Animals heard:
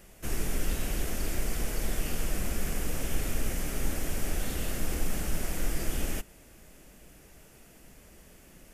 Ovenbird, Red-eyed Vireo